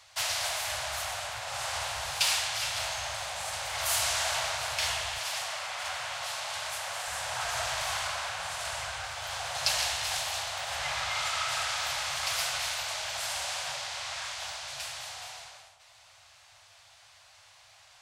steel factory009
Unprocessed stereo recording in a steel factory.
industrial, noise